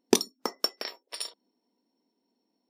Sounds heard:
glass